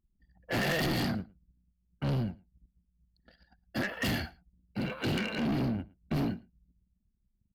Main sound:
throat clearing